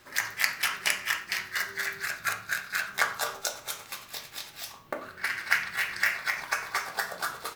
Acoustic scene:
restroom